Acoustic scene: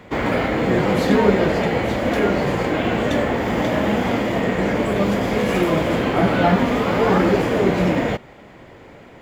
cafe